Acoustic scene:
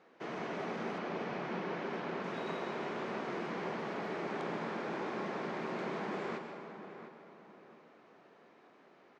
subway station